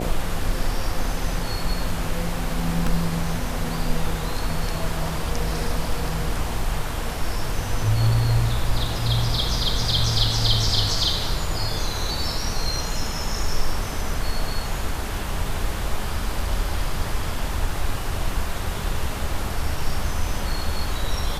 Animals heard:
Black-throated Green Warbler, Eastern Wood pewee, Ovenbird, Winter Wren